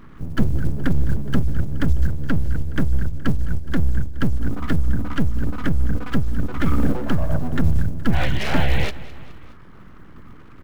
This is part of the Electro Experimental. Peace and tranquillity with a lovely vocal (mild or Chilled TECHNO-HOUSE;).
and PSYCLE - recorded and developed October 2016. I hope you enjoy.
HOUSE, electro, experimental, drum, drum-bass, rave, bass, glitch-hop, electronic, synth, TECH, loop, effect, blippy, ambient, Bling-Thing, bounce, loopmusic, hypo, tech-house, techno, game-tune, beat, intro, game, dub, gaming, club, trance